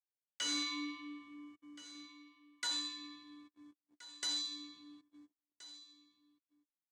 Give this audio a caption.
Striking a Water Bottle
Hitting a half-full insulated Klean Kanteen water bottle with various objects. First short set with my fingertip, second set with the side of my varnished tin Starbucks coffee mug and the third set with the side of a standard 3/8" plastic Sharpie marker.
According to my synth, this is extremely close to, if not spot-on with a D-natural (294 Hz).
aluminum, beat, bottle, container, d-natural, perc, plastic, resonance, resonating, strike, water